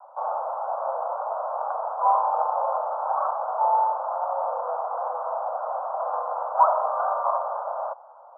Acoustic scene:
cafe